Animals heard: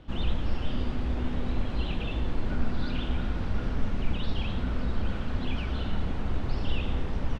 American Crow, Eastern Wood pewee, Red-eyed Vireo